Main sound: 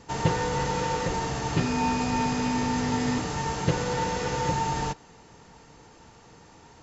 slide rail